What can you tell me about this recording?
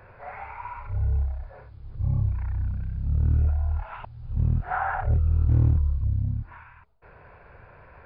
First track (7 seconds)
I recorded a voice men and reverse it (effect), i changed the speed rate (-76) and increase the volume. Always in « Effect », i apply « Fade off » 1 sec at the end.
Typologie (Cf. Pierre Schaeffer) : N (Continu tonique) + X (Continu complexe)
Morphologie (Cf. Pierre Schaeffer) :
1- Masse:
- Son "seul complexe"
2- Timbre harmonique: terne
3- Grain: rugueux
4- Allure: plusieurs vibrato
5- Dynamique : pas d’attaque
6- Profil mélodique: glissante, sans séparation nette
7- Profil de masse
Site : 1 strat de son qui descend dans le grave.